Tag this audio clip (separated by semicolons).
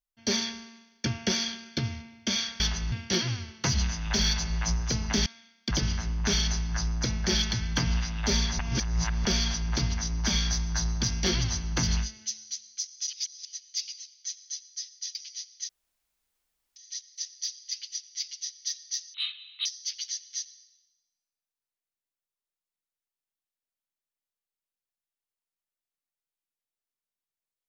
arrangement; bass; beatbox; Breakbeat; high-hat; human; male; percussion; processed; vocal; voice